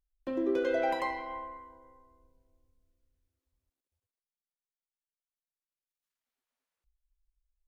Glissando on a harp from low to high for 6 seconds. To be used in a quiz if, for example, a correct answer has been given to a question. But the sound can also be used for other parts: as a result of a wizard, witch or fairy. Good luck with it.